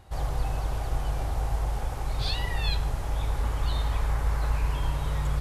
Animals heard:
Gray Catbird